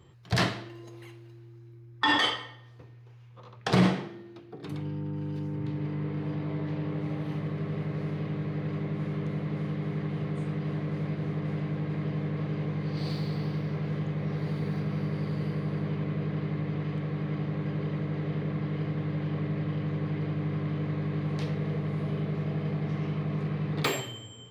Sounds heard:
cutlery dishes, microwave